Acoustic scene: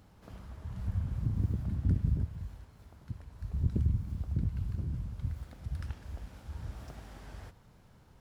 residential area